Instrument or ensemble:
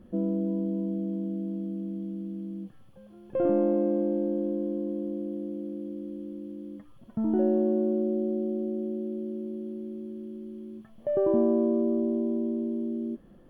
electric guitar